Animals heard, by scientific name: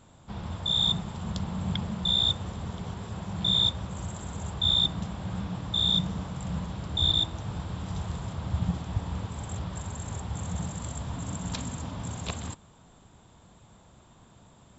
Oecanthus pellucens